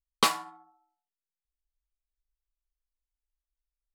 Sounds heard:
snare drum, drum, percussion, musical instrument, music